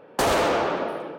Lo Fi 12-bit Nova Gun Rounds Gunshots Shooter Shells Rifle Old Converter - Nova Sound
5, 8-bit, Guns, Sound, Shooter, bits, Nova, Cyber, Dark